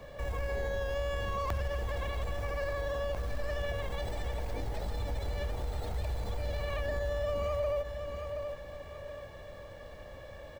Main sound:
mosquito